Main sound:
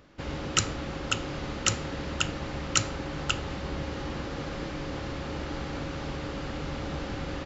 valve